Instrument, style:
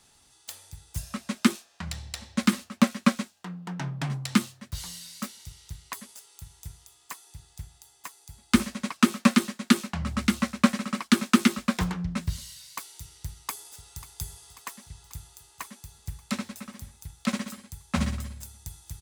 drum kit, latin